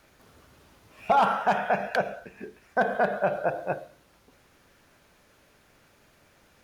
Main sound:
laughter